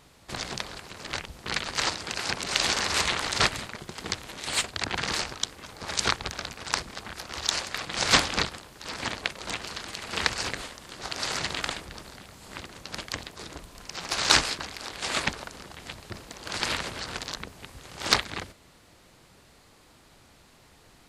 CAMPSITE WINDBREAK
5 pole polythene windbreak shifting in the wind on Shortlake campsite, Dorset.
campsite, rustling, wind, windbreak